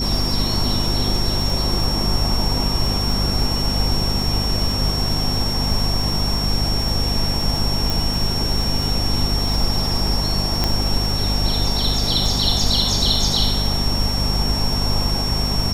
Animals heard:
Black-throated Green Warbler, Ovenbird, Red-breasted Nuthatch